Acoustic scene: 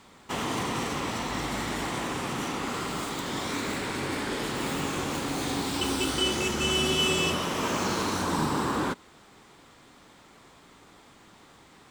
street